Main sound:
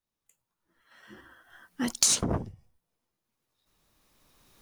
sneeze